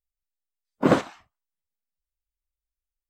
A thud sound
fight, punch, fall, thud